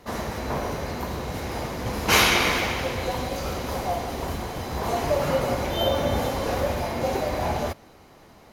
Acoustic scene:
subway station